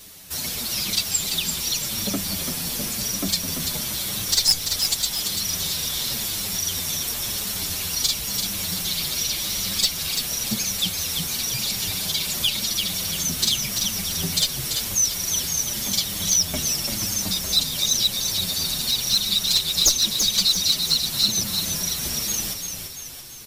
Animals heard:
Scarlet-chested Sunbird